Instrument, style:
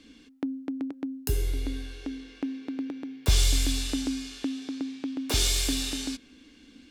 drum kit, jazz